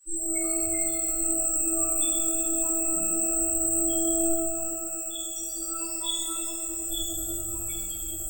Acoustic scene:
park